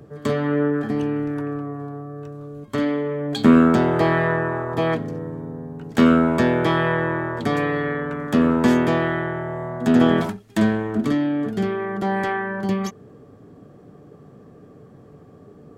Flamenco Tune-Up
Flamenco guitarist tuning guitar between takes.
instrument, loop, strings, instrumental, guitar, stereo, flamenco